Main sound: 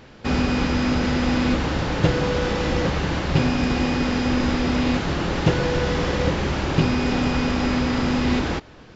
slide rail